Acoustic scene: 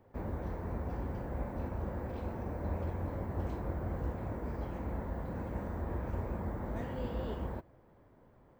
park